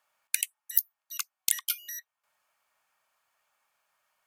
digi code door uncatch
This is the sound of a code being entered into digital keypad for a locked door, then the door being opened. The door separates the outside from the inside. Nice sample with quality high frequencies.
keypad, click, lock, digital, code, beep, door, field-recording